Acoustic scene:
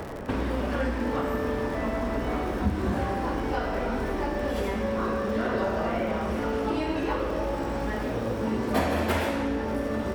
cafe